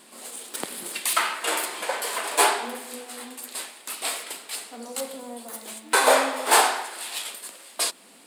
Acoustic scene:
kitchen